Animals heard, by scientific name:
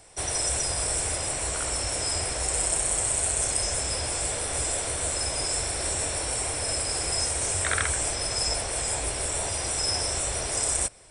Phyllomedusa distincta